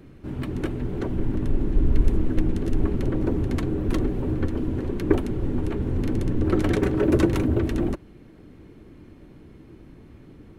Cart RBR 3
A wooden book cart rolls on a wooden library room floor.
cart, field-recording, library, roll, wood